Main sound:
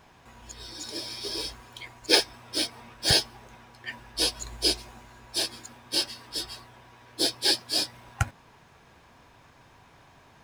sniff